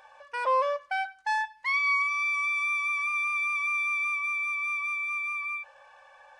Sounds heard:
wind instrument and woodwind instrument, musical instrument, music